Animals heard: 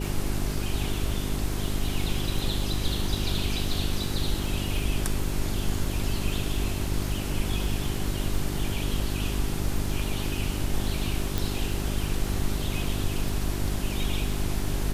Ovenbird, Red-eyed Vireo